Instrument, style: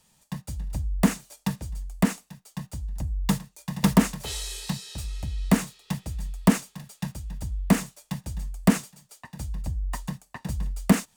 drum kit, latin